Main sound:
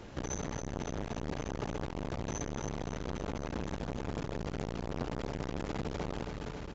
fan